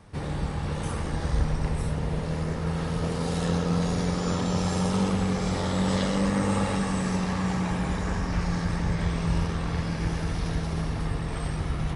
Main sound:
ship or boat